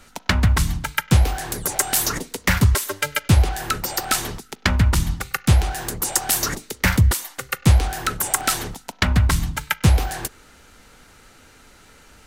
Break it Loop 110 bpm
Electro beat with robot voice sample. 8 Bars. Loop away!
Chill, Electro, Loop, Minimal, Sample, Techno, Trance